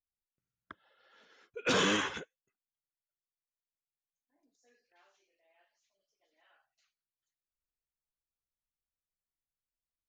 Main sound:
cough